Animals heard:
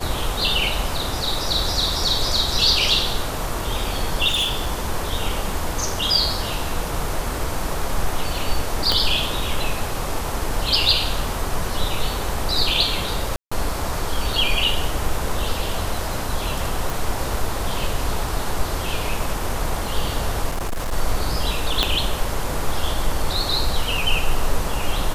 Ovenbird, Red-eyed Vireo